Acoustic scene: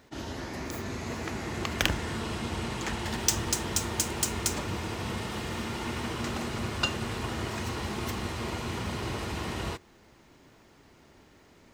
kitchen